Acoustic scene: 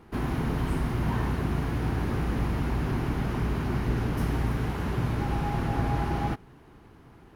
subway station